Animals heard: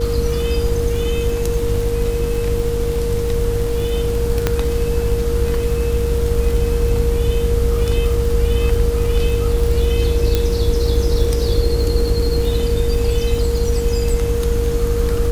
American Crow, Black-and-white Warbler, Ovenbird, Red-breasted Nuthatch, Winter Wren